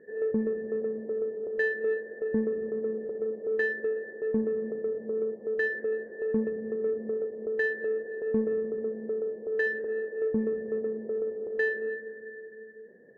Wind + Light Drops. 120 bpm. Made in LMMS, 11/21/17. Sounds like a submarine found on radar.